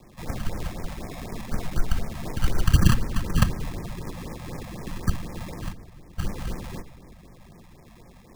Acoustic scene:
street